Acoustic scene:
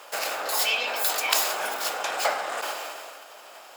elevator